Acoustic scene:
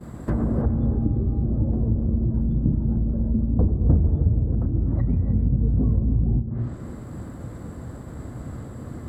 bus